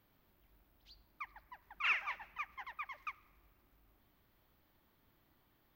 Naakka, naakkaparvi / Jackdaw, a small flock of jackdaws at the ruins, some insects and small birds in the bg, autumn (Corvus monedula)
Pieni parvi naakkoja ääntelee raunioilla. Taustalla vähän muita lintuja, jokunen hyönteinen. Syksy. (Corvus monedula)
Paikka/Place: Suomi / Finland / Raasepori
Aika/Date: 24.09.1996